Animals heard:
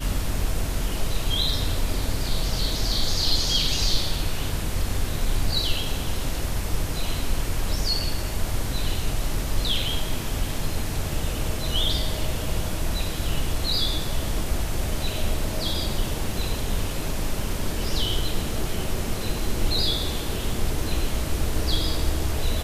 Blue-headed Vireo, Ovenbird